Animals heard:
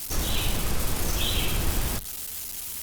Black-throated Green Warbler, Red-eyed Vireo